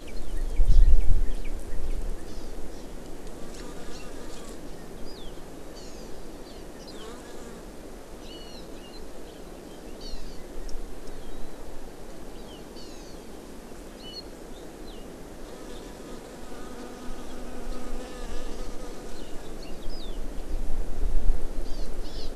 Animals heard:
Hawaii Amakihi, Northern Cardinal